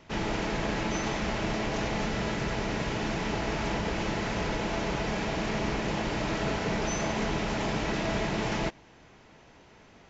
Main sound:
fan